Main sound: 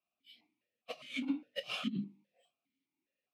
cough